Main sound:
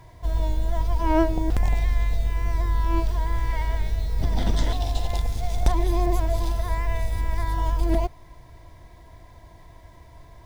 mosquito